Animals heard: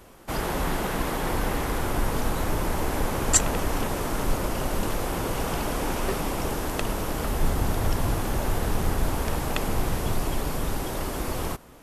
Hawaii Amakihi